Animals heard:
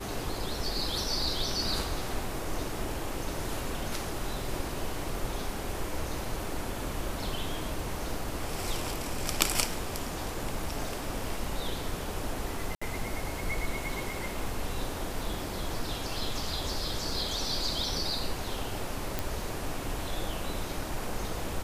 Common Yellowthroat, Northern Flicker, Ovenbird, Red-eyed Vireo